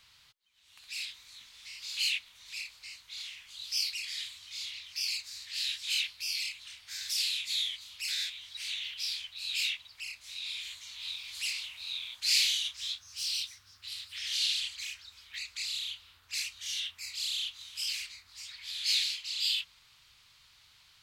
Kottarainen, parvi ääntelee / Starling, flock chirping in a tree, distant traffic (Sturnus vulgaris)
Parvi kottaraisia ääntelee, visertää puussa. Taustalla vaimeaa liikennettä. (Sturnus vulgaris).
Paikka/Place: Suomi / Finland / Vihti, Ojakkala
Aika/Date: 23.06.1999
Kottarainen, Linnut, Yle, Suomi, Finnish-Broadcasting-Company, Yleisradio, Lintu, Starling, Tehosteet, Birds, Field-Recording, Viserrys, Soundfx, Finland, Bird, Chirp